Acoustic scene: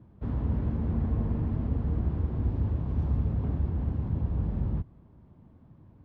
residential area